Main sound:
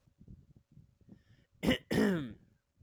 throat clearing